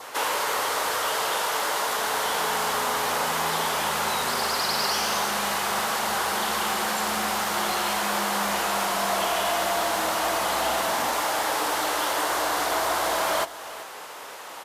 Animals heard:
Black-throated Blue Warbler, Red-breasted Nuthatch, Red-eyed Vireo